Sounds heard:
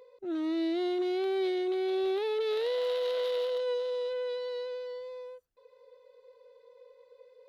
singing, human voice